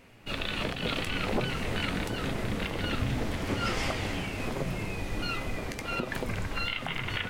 I made this to have some old-time ocean-going ambiance. Included are:
38956__acclivity__UrbanHerringGulls
67277__acclivity__TsunamiBeach
39900__aesqe__sea_water_churning_near_boat_01
39901__aesqe__sea_water_passing_through_pier_hole_01
90734__ascensionseries__ocean24_bit
84111__Benboncan__Wind_On_Door_Short
80079__Benboncan__Cotton_Flapping
77699__Benboncan__Two_Bells_Ship_Time
87280__Timbre__Creaking_1
(There is a second file, "on a wooden ship at sea 02" which emphasizes ocean sounds more.)